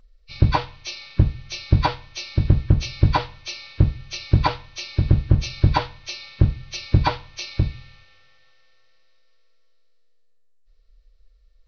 DJFBeat Hip Hop
Just a simple Hip Hop beat.
rap, smooth, hip-hop, drums